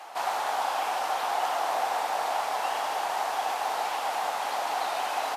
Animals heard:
Red-eyed Vireo